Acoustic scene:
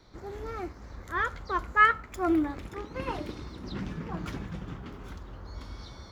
park